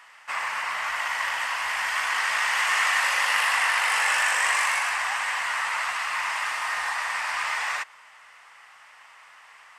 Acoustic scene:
street